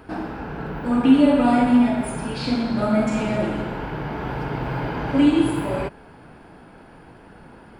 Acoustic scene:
subway station